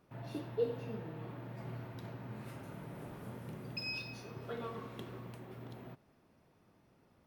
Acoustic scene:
elevator